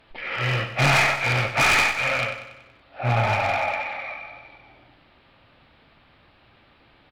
Breaths - Lee relief 01
Breath recorded for multimedia project
breath, gasp